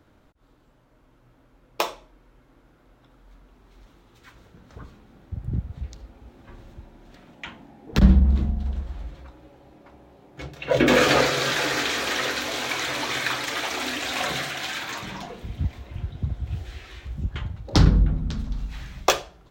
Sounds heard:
door open close, light switch, toilet flushing